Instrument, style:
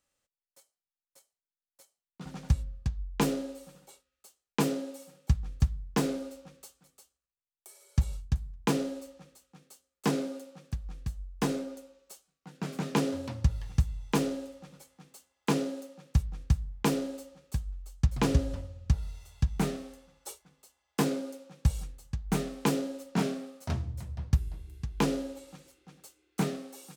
drum kit, rock